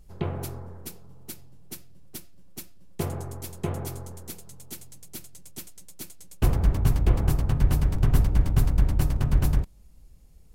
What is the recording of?
Zombie Chase
Chase drums made 100% in LMMS Studio. Sounds: Hihat, bassdrum acoustic, brush, and tons. Action inspired in survival sombie games and movies.
ACTION, CHASE, CINEMATIC, DRUMS, FAST, HORROR, MUSIC, SURVIVAL, WILD, ZOMBIE